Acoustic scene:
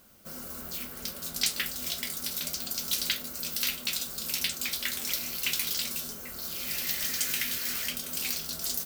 restroom